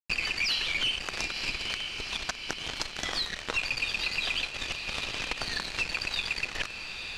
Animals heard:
Apapane